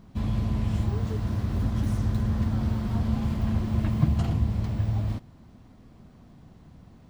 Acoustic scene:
bus